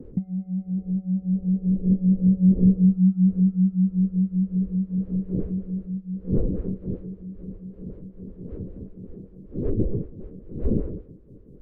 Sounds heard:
mallet percussion, percussion, musical instrument, music